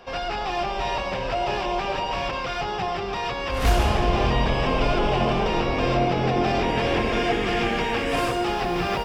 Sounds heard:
singing, musical instrument, human voice, music